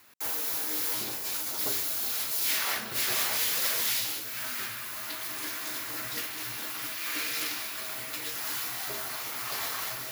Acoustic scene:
restroom